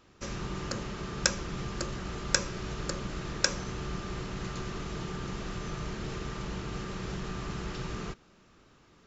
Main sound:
valve